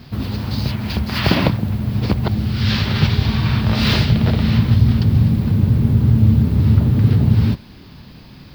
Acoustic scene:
car